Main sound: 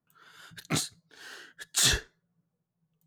sneeze